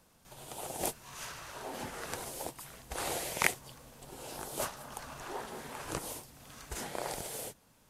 A sound effect of a brushing hair